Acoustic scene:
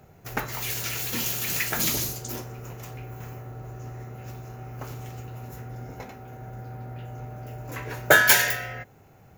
kitchen